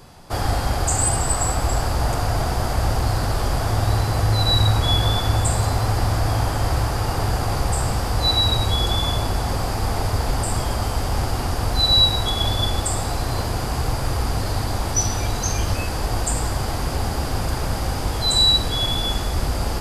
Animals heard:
Black-capped Chickadee, unidentified bird